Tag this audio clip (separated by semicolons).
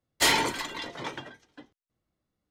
debris; shatter; smashing; recording; breaking